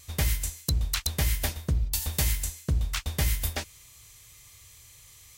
TechOddLoop6 LC 110bpm
loop, odd, techno